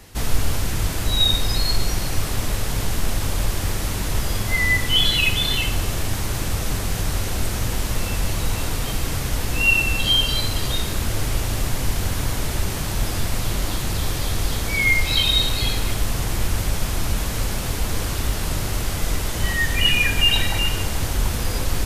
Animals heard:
Hermit Thrush, Ovenbird